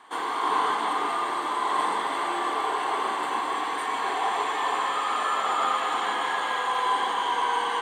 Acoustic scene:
subway